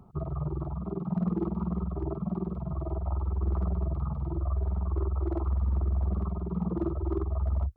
Water / Industrial
Underwater industrial sounds created with Toxic Biohazard in FL Studio 11 and mixed with parametric eq, multiband compression, and a vocoder. Sample is unmastered. Screenshot of setup available.
atmosphere, atmospheric, bubbly, fluid, hazardous, industrial, industry, liquidy, machine, machinery, sonic, sound, system, toxic, water